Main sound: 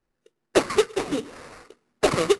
cough